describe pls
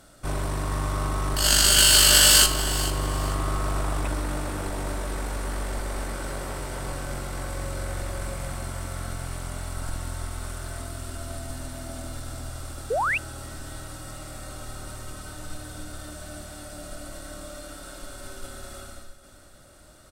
Bench-grinder
a bench grinder
bench, grinder, a